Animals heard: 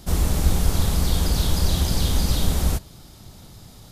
Ovenbird